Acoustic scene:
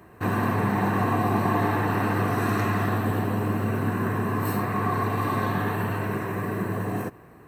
street